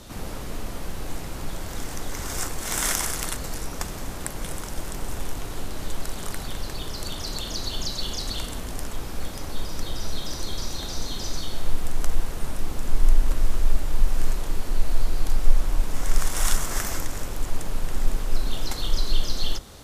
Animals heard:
Ovenbird